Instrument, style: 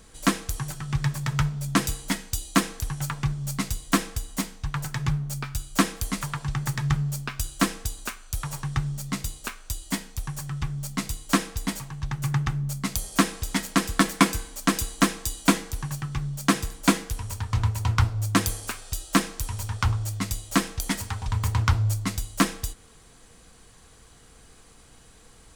drum kit, latin